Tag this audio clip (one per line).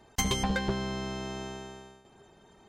application
bleep
blip
bootup
click
clicks
desktop
effect
event
game
intro
intros
sfx
sound
startup